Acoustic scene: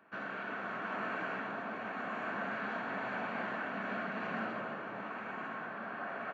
street